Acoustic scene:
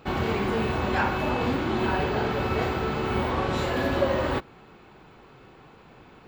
restaurant